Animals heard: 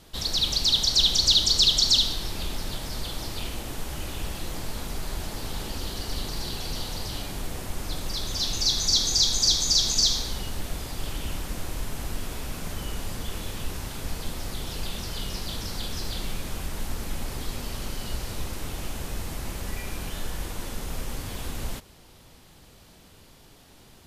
Ovenbird, Pine Warbler, Red-eyed Vireo, Wood Thrush